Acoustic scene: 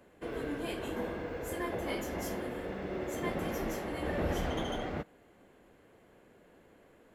subway